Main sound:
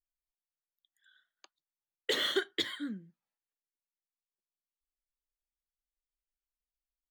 cough